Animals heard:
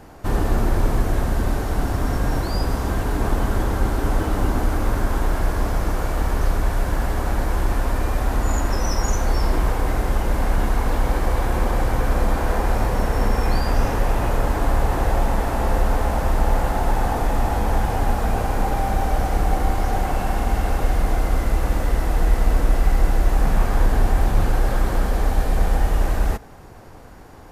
Black-throated Green Warbler, Brown Creeper